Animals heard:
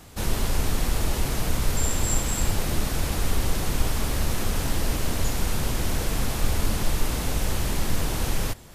Brown Creeper